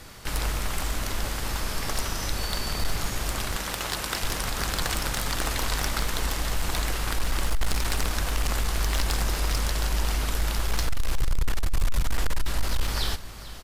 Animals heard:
Black-throated Green Warbler, Ovenbird